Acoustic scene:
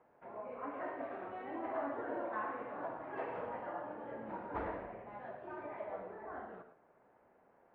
cafe